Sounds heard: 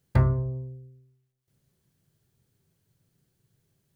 bowed string instrument, musical instrument, music